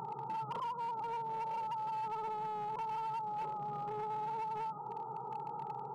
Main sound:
mosquito